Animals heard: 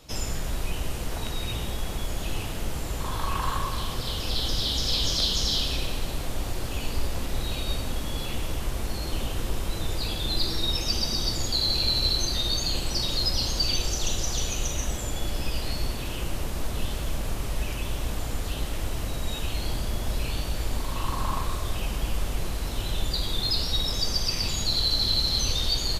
Black-capped Chickadee, Eastern Wood pewee, Hairy Woodpecker, Ovenbird, Red-eyed Vireo, Winter Wren